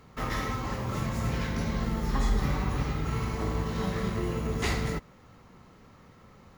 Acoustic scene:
cafe